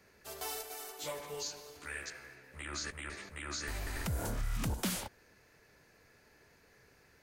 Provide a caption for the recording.
Grit Music Loop
This is a loop from a completed track of mine, like always, do what ya bloody like with it lol ;)
limters, fruity-loops, house, loop, bass, clip, mastering, free, synths, dubstep, eq, drums, sample, flanger, electronic, beat, trance, club, fx, practise, 2013, comppression, delay, reverb